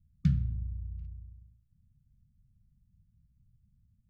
A low pitched, lo-fi, very fat sounding drum kit perfect for funk, hip-hop or experimental compositions.
funky, phat, stereo, lo-fi, drums, drum